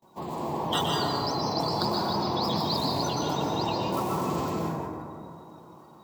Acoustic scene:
street